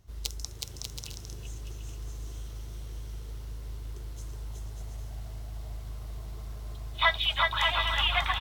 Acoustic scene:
car